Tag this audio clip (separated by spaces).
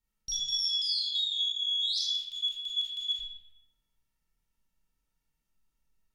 70s science retro fiction effect synth prodigy synthesiser space sci-fi moog